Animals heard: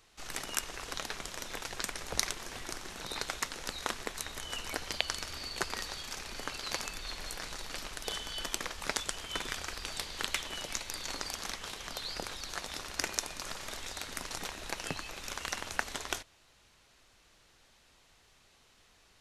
Apapane, Iiwi